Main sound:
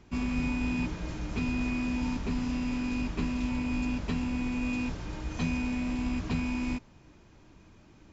slide rail